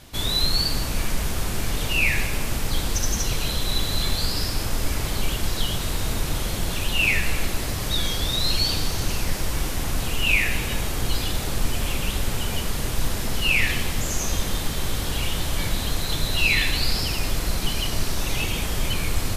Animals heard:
American Robin, Black-capped Chickadee, Black-throated Blue Warbler, Eastern Wood pewee, Red-eyed Vireo, Veery